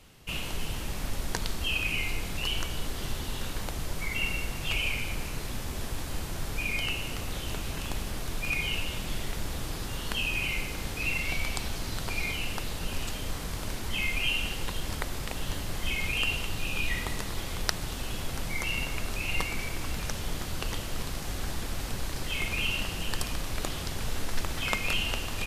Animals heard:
American Robin, Red-eyed Vireo